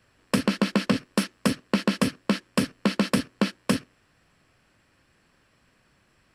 a close mic'd speaker of a child's toy keyboard playing a marching drum pattern at 107 bpm